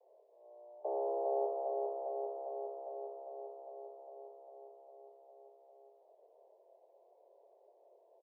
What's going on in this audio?
This is a sound effect I created using ChipTone.
emergency, horror, chiptone, signal, tension, attention, danger, taunt, sfx, effect, siren, attack, slow, warning, alarm, sound